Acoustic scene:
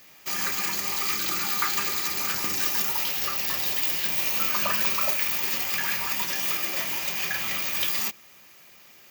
restroom